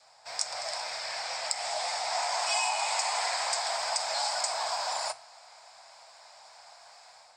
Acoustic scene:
street